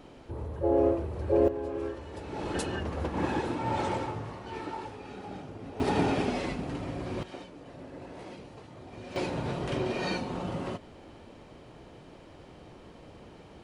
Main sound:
train